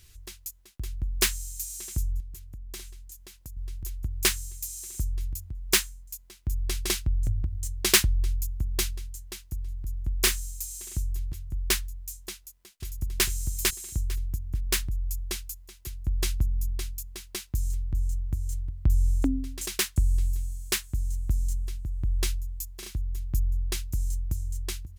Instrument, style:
drum kit, funk